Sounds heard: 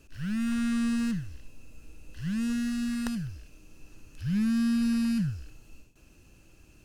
telephone, alarm